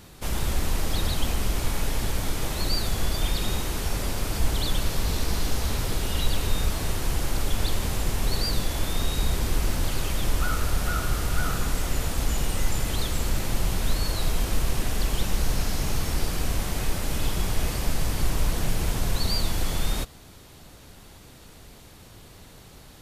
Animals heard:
American Crow, Blackburnian Warbler, Eastern Wood pewee, Hermit Thrush, Red-eyed Vireo